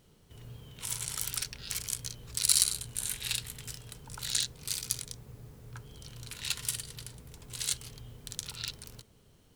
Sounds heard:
rattle